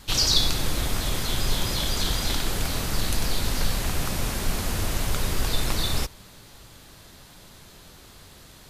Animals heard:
Ovenbird